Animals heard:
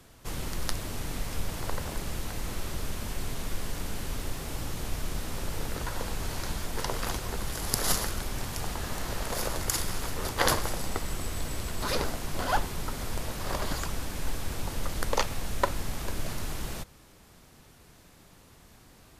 Blackpoll Warbler